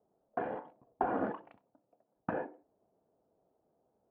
Recording of spitting liquid. Recorded using a Sennheiser 416 and Sound Devices 552.